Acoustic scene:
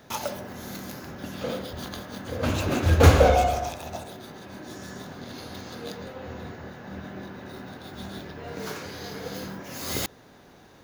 restroom